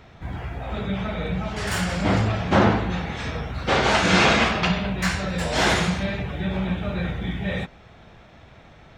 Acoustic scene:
restaurant